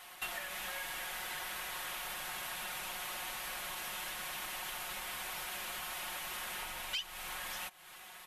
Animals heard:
Erckel's Francolin, Hawaii Amakihi